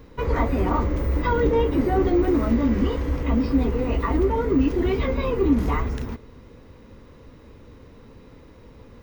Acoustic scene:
bus